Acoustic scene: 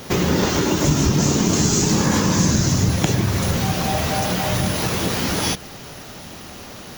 elevator